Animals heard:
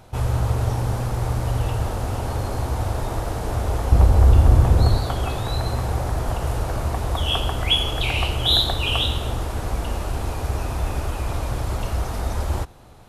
Eastern Wood-Pewee, Scarlet Tanager